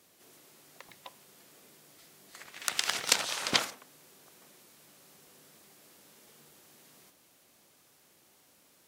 Newspaper On Table
The sound of a newspaper being placed on a table.
magazine, news, crinkle, newspaper, table, paper